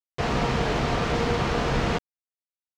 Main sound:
fan